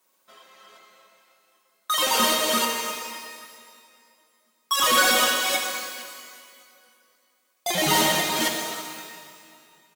This is pack is comprised of short sound FX with an "old school" touch. I was trying to create some fx, but it turned out this pack sounds too cheerful for my project. Maybe you could find some sound of your interest in it.